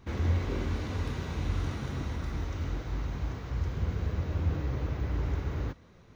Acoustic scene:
residential area